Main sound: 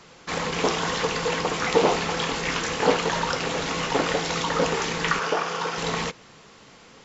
pump